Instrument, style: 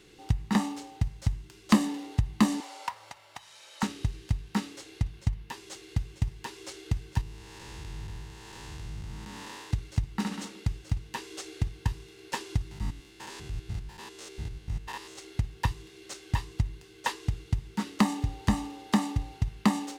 drum kit, latin